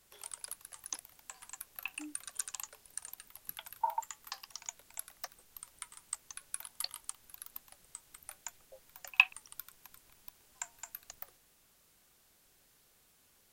A granular effect applied on a drum sample. It now sounds like water.
water, granular